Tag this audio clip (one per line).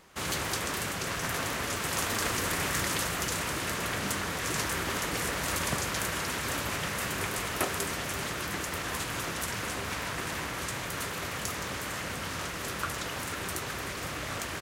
field-recording
precipitation
rain
stereo
thunder
water
xy